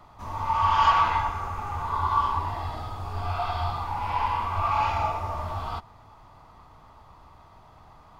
Ghostly Ecco With mild hiss and hum
This Sound was created using old school practical sampling such as, slowly shaking a box of pins and recording the sound from a small hand held vacuum cleaner, Editing was done with simple echos and stretching of tones, whilst adding a bass hiss to the background.
These are the simple methods still used in modern day sound design not all sounds need to be entirely Computer generated, GO on have fun and try it yourself :) You would be surprised what a little imaginative mixing of the sounds around you can create :) Enjoy.
sinister, ghost, spectre, creepy, phantom